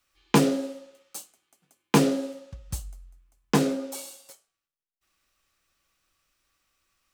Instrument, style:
drum kit, rock